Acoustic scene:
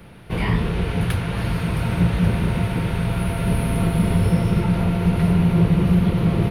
subway